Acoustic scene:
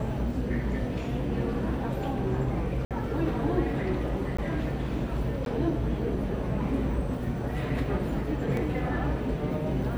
crowded indoor